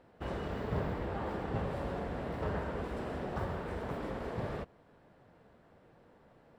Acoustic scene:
subway station